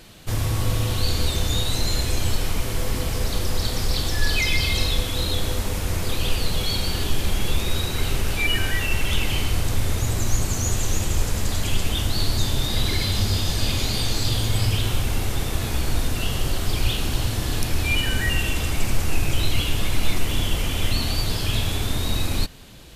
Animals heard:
Black-and-white Warbler, Blackburnian Warbler, Eastern Wood pewee, Ovenbird, Red-eyed Vireo, Rose-breasted Grosbeak, Unknown, Veery, Wood Thrush